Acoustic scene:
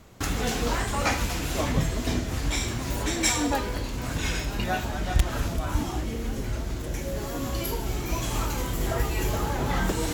restaurant